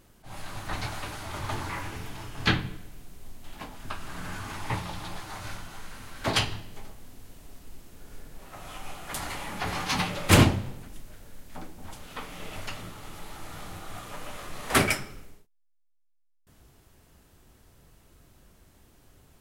Raw sound of cheap sliding doors open/close. Various takes captured in a middle size livingroom (some reverb) with zoom H4n. Normalized/render in Reaper.
close, door, open, sliding